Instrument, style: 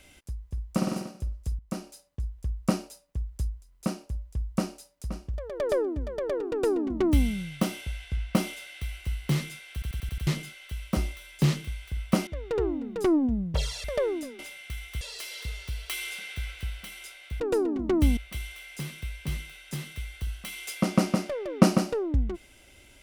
drum kit, latin